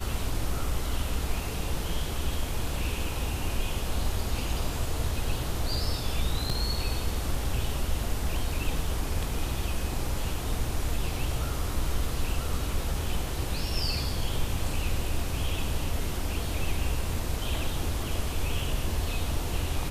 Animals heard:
Eastern Wood pewee, Red-eyed Vireo